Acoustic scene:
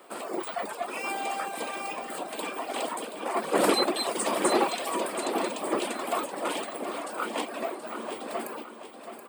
bus